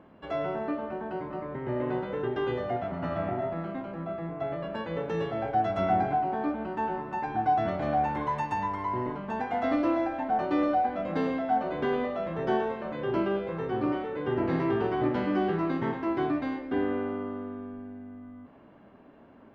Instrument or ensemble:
solo piano